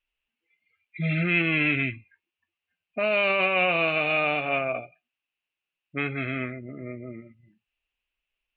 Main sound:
sigh